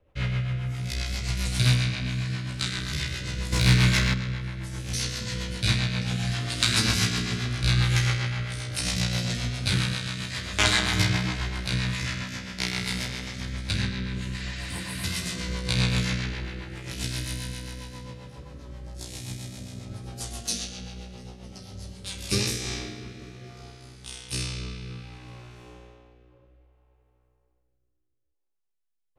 cauliflower sitar loop1
Cauliflower-samples were looped and passed through comb-filters in Max/MSP (see also Karplus-Strong), resulting in a sitar-like loop.
comb, loops, processed, sitar, vegetable